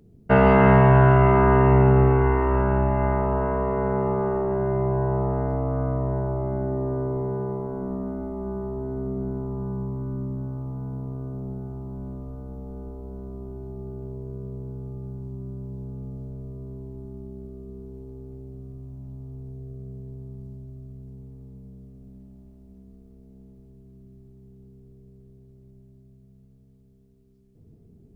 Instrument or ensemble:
grand piano